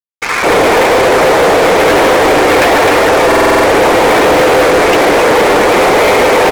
Inside an empty carriage E of Grand Central Train Service from Kings Cross to Mirfield. Some pips and distortion areas removed using adobe sound booth. Recorded on a Zoom i6 with an iPhone 5
Central-Grand, Carriage, Train